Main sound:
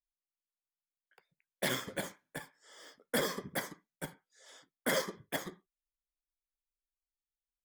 cough